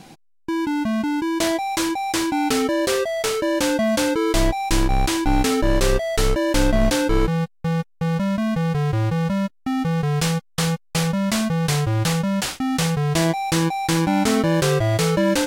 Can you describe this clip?
Pixel Song #8
free, Loop, music, Pixel